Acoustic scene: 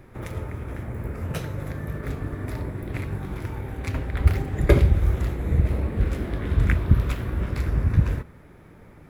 residential area